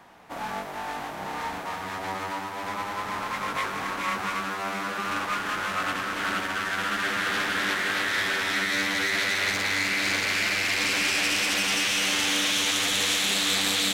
sd-128bpm-G-FmNoiseFx1
This is a fm fx sweep sound from the access virus ti synth.
recording is done through the access virus ti usb interface with ableton live sequencer software.
effect, fm, fx, modulation, sweep, synth